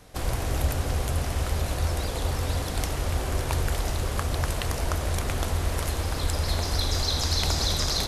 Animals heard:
Ovenbird